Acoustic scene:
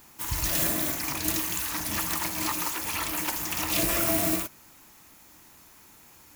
kitchen